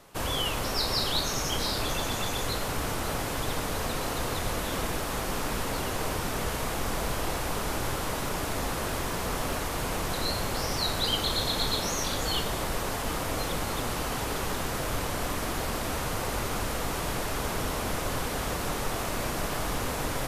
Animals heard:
Fox Sparrow